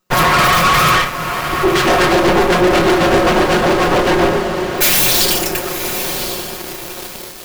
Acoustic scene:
restroom